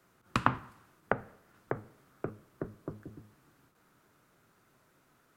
Bouncing Ball
The sound of a ball bouncing or hitting a wall.
sport, floor, bounce, fun, wall, ball